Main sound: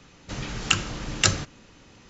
valve